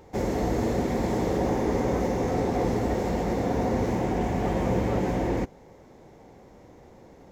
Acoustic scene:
subway